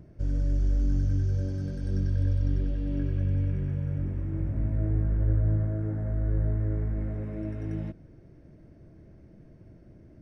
relaxation music #31
Relaxation Music for multiple purposes created by using a synthesizer and recorded with Magix studio.